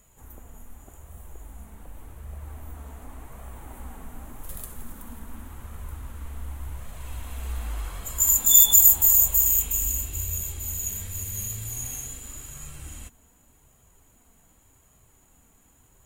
london traffic
recorded with m-audio and soundman mics near bayswater.
ambiance, city, london, traffic